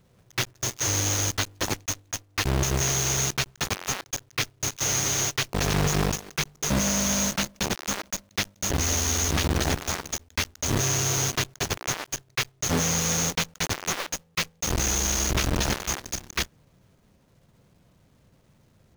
circuit bent keyboard